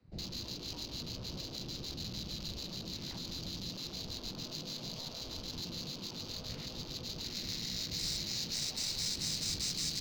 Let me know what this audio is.
Crickets day Grills Dia
cicadas, crickets, day, field-recording, insects, nature, summer